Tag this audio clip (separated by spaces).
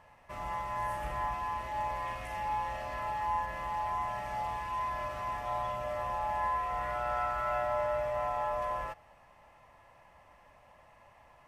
DSA Thunderbolt